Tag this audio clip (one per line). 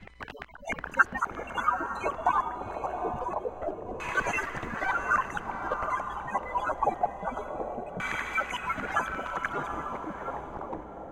broken-toy
circuit-bending
digital
micro
music
noise
speak-and-spell